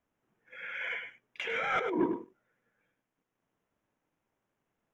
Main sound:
sneeze